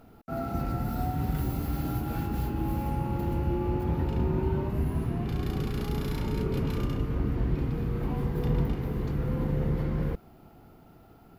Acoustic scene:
subway